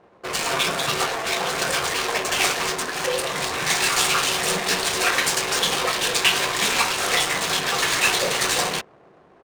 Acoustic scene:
restroom